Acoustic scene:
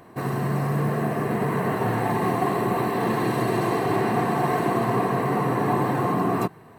street